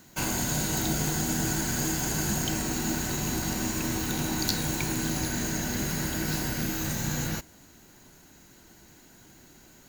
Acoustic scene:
restroom